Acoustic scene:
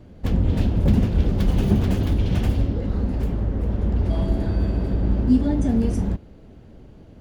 bus